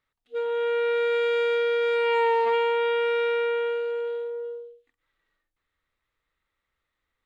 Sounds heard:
wind instrument and woodwind instrument, musical instrument, music